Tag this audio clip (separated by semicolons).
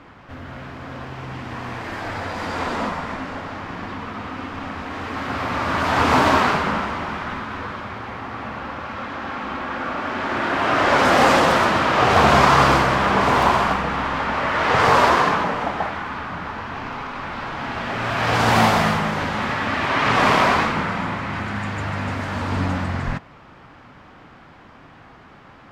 car; cars; driving; engine; motor; passing; road; roadway; street